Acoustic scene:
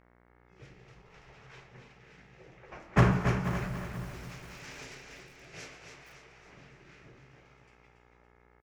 restroom